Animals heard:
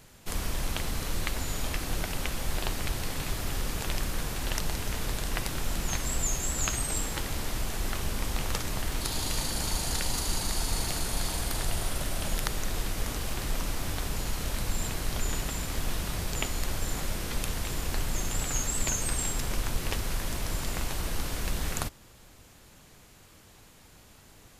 Black-and-white Warbler, Brown Creeper, Red Squirrel